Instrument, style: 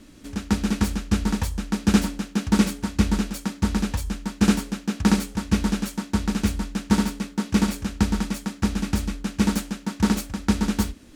drum kit, latin